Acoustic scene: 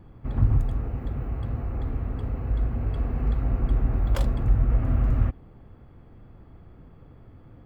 car